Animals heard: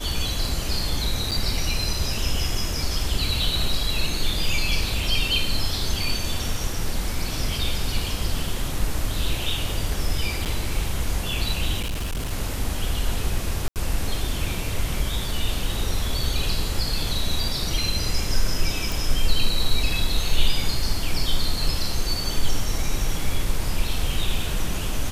American Robin, Black-and-white Warbler, Ovenbird, Red-eyed Vireo, Winter Wren